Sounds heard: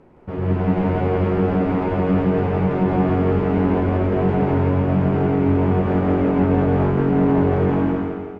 musical instrument, music